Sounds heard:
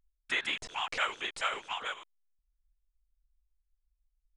whispering, human voice